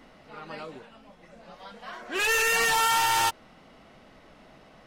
málaga scores goal
Malaga´s pub ambient sound in Málaga CF goal (Málaga 3 -Real Madrid 1)
goal, sound